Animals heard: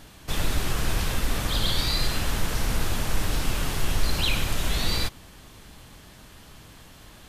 Hermit Thrush, Red-eyed Vireo